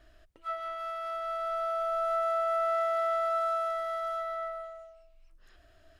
overall quality of single note - flute - E5
Part of the Good-sounds dataset of monophonic instrumental sounds.
instrument::flute
note::E
octave::5
midi note::64
good-sounds-id::114
dynamic_level::p